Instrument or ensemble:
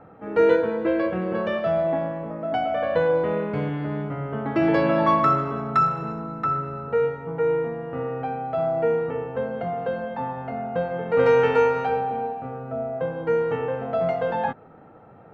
solo piano